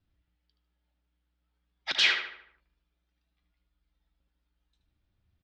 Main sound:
sneeze